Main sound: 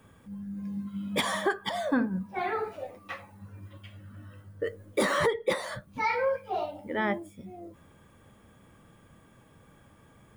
cough